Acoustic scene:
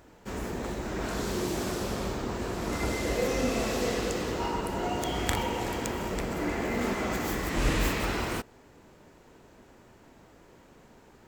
subway station